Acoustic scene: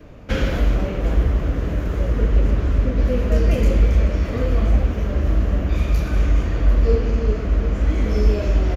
subway station